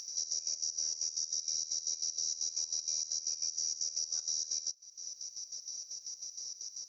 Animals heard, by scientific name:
Physalaemus cuvieri